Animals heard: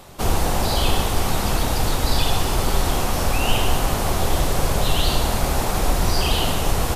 Great Crested Flycatcher, Ovenbird, Red-eyed Vireo